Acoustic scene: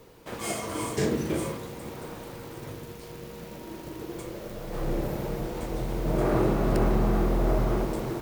elevator